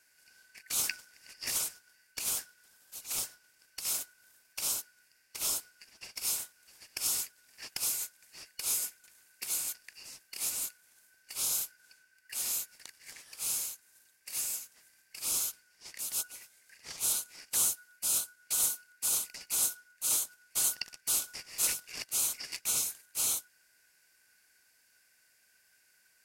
Harja, lunta harjataan pihapolulta / Brush, snow is brushed from the yard
Lunta harjataan pois polulta, välillä askeleita.
A man brushing snow from the path in the yard, also some footsteps.
Paikka/Place: Suomi / Finland / Vihti / Haapakylä
Aika/Date: 01.03.1984
Field-Recording, Finnish-Broadcasting-Company, Lumi, Snow, Soundfx, Suomi, Tehosteet, Winter